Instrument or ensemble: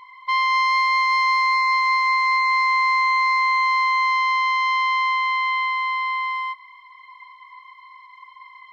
oboe